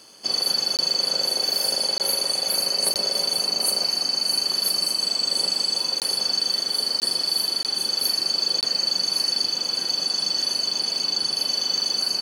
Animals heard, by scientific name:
Mecopoda elongata